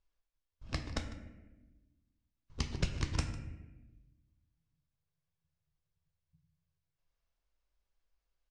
YZ13bicpen
I'm simply clicking my BIC pen.